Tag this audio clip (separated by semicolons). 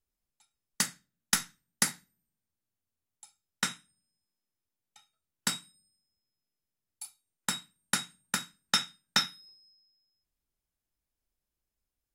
anvil; banging; copper-hammer; hammer; metal; smithy; stereo; tapping; tool-steel; xy